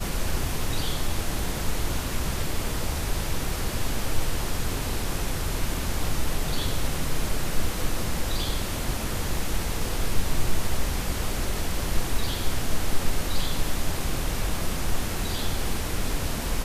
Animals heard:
Yellow-bellied Flycatcher